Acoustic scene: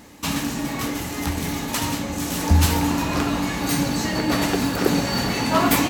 cafe